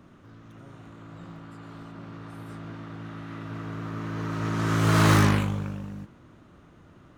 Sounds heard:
motorcycle, motor vehicle (road), vehicle